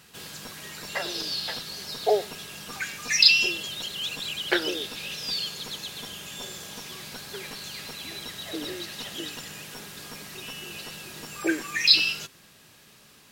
some swampy sounds
birds, frogs, insects, nature, wetlands